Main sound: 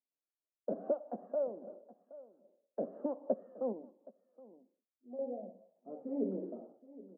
cough